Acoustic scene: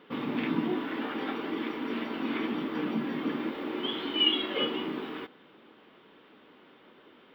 park